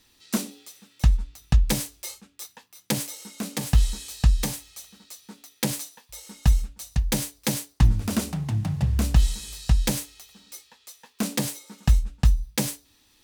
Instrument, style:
drum kit, rock